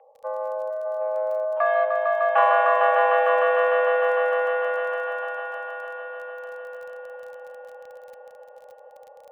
guitar riff 3
jazzy, groovie, acid, pattern, fusion, funk, guitar, lines, jazz